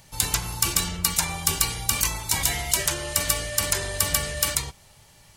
Virtual Koto, Shamisen and Shakuhachi VST by ShamiKoto (Festa In Autumn, Folk Okinawa)
Audio Sample: 'Festa In Autumn' (Folk Okinawa) testing Virtual Koto, Shamisen and Shakuhachi VST presets with ShamiKoto and DAL Flute